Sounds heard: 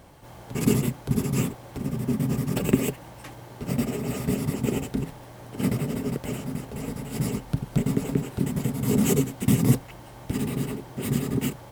writing, domestic sounds and home sounds